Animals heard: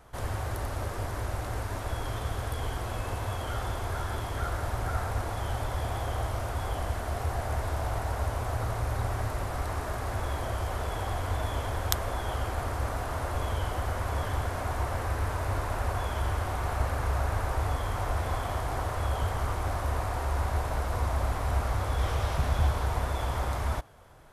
American Crow, Blue Jay